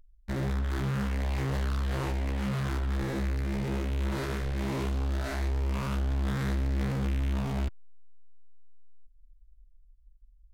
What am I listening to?
The title says everything. A distorted reese. But now with flanger and phaser. Its darker and harder than asdfReese.